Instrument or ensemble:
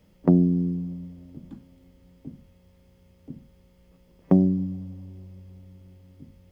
electric guitar